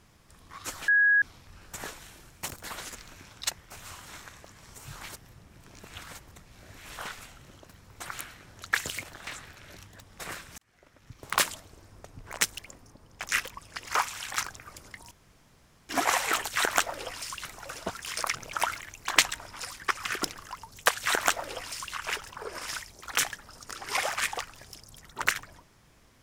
footsteps with rubber boots in deep water, then in small water, then on sand (2,10). Close up.
France, 2005
recorded with schoeps cmc6-mk4
recorded on fotex fr2